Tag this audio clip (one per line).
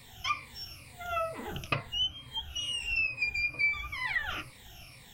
Wooden-hollow-door
Scary
Squeaky-Door